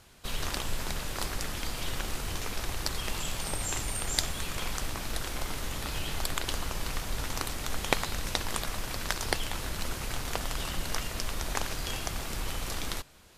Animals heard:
Blackburnian Warbler, Red-eyed Vireo